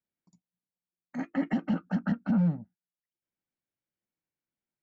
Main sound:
throat clearing